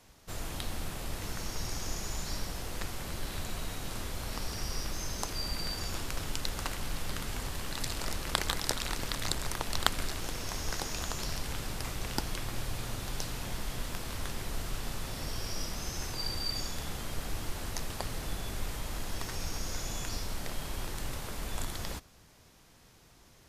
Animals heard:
Black-capped Chickadee, Black-throated Green Warbler, Northern Parula